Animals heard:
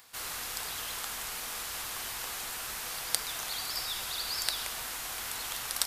Common Yellowthroat